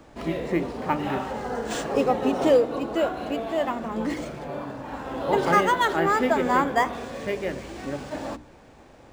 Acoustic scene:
cafe